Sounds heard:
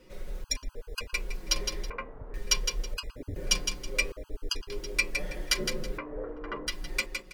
clock, mechanisms